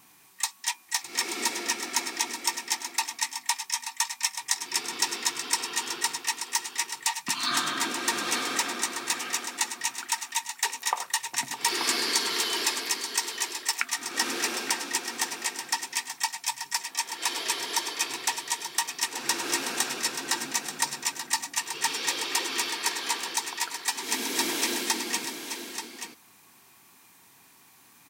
clock ticking + close breathing. Sennheiser MKH 60 + MKH30 into Shure FP24 preamp, Edirol R09 recorder